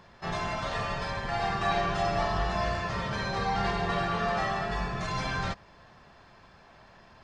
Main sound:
bell